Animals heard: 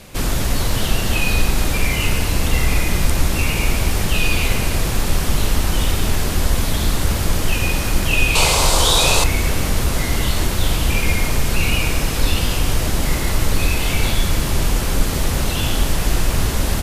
American Robin, Black-throated Green Warbler, Blue-headed Vireo